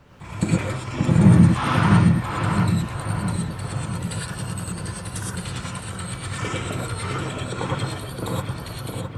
Bat chirp (close-up)
Bat stuck in a heating duct. Recorded with an iPhone 5s a couple of inches away. (The bat eventually got unstuck and flew out unharmed.)
bats, close, squeak